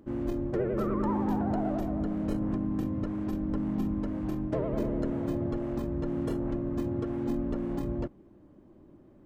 squeaky clean retro beat
layered retro synth beat
beat, clean, retro